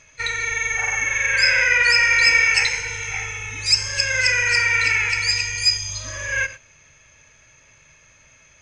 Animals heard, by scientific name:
Dendropsophus minutus, Leptodactylus labyrinthicus, Phyllomedusa sauvagii, Physalaemus albonotatus